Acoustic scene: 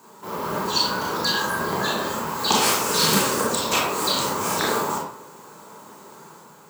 park